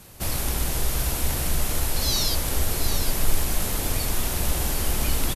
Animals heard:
Hawaii Amakihi